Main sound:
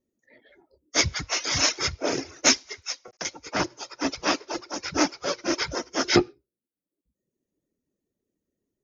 sniff